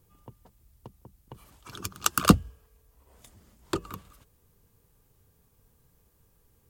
This ambient sound effect was recorded with high quality sound equipment and comes from a sound library called Audi A4 Allroad 2.0 TFSI which is pack of 155 high quality audio files with a total length of 213 minutes. In this library you'll find various engine sounds recorded onboard and from exterior perspectives, along with foley and other sound effects.